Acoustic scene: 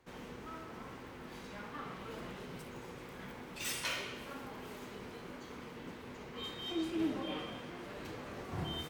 subway station